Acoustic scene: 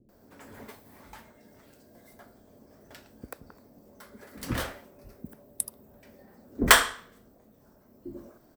kitchen